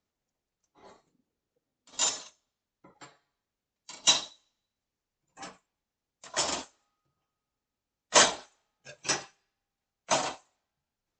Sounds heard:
cutlery dishes, wardrobe drawer open close